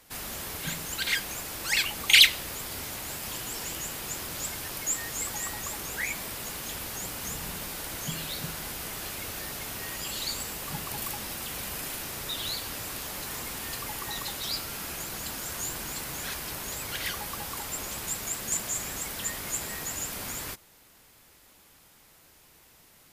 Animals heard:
Red-cheeked Cordonbleu, Slate-colored Boubou, Sulphur-breasted Bushshrike, White-browed Sparrow-Weaver